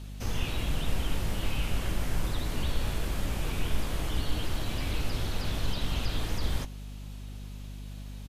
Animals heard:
Black-throated Blue Warbler, Ovenbird, Red-eyed Vireo